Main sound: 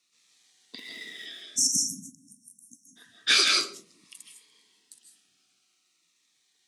sneeze